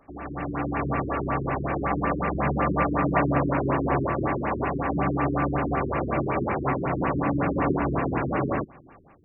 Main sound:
lawn mower